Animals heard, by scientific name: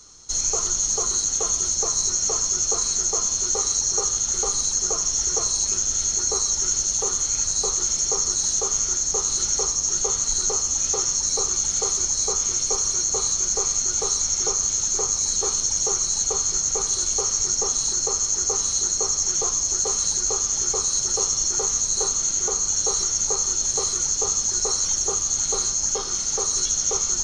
Boana faber, Leptodactylus notoaktites